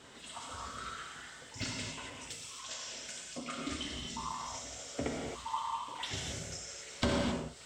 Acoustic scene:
kitchen